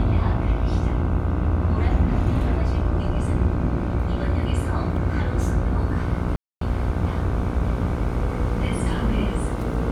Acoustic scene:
subway